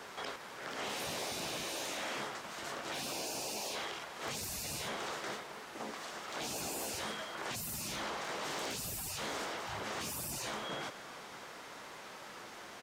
Sound of shower curtain being pulled aside at various speeds. Recorded on a Marantz PMD661 with a shotgun mic.